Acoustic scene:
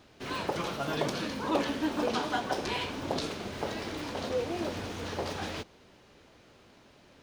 subway station